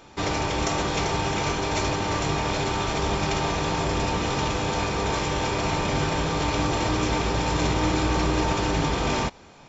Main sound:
pump